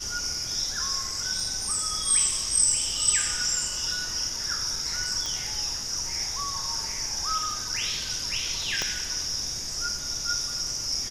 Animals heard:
Ash-throated Gnateater, Black-spotted Bare-eye, Gray Antbird, Screaming Piha, White-throated Toucan, unidentified bird